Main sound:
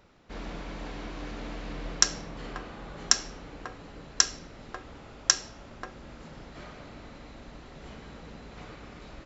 valve